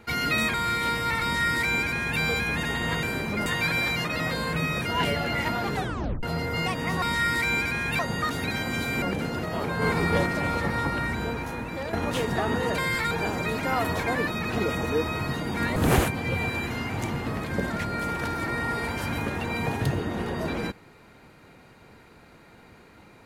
130216 - AMB EXT - piperman on westminster Bridge rd
Recording made on 16th feb 2013, with Zoom H4n X/y 120º integrated mics.
Hi-pass filtered @ 80Hz. No more processing
Piperman @ westminster bridge.
ambience, bagpipe, london, people, piper, traffic